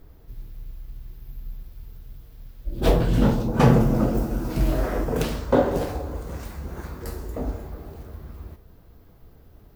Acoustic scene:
elevator